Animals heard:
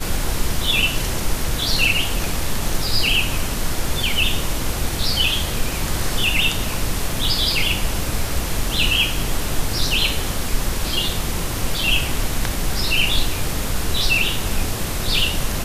Red-eyed Vireo